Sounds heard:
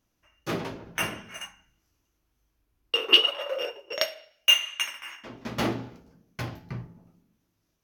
cutlery dishes, microwave